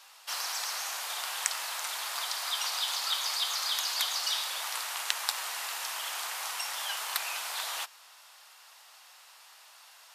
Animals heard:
Black-throated Blue Warbler, Ovenbird, Rose-breasted Grosbeak